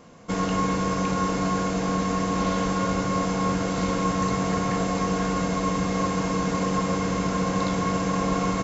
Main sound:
pump